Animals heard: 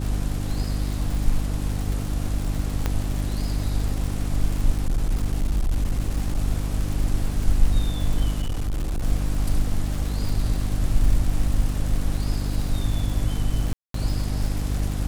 Black-capped Chickadee, Eastern Phoebe